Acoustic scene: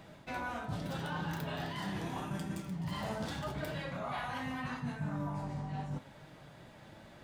cafe